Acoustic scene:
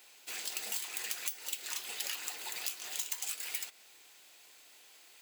kitchen